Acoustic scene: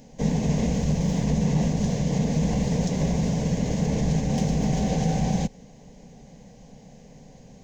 subway